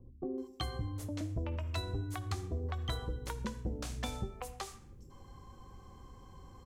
Relaxed walk along the beach.
The hammock in the shade is already in sight.
You can do whatever you want with this snippet.
Although I'm always interested in hearing new projects using this sample!